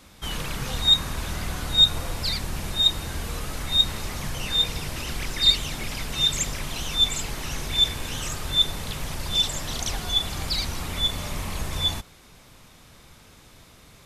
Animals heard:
Parrot-billed Sparrow, Pygmy Batis, White-bellied Canary